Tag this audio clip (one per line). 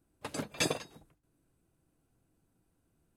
bar
handling
metal
movement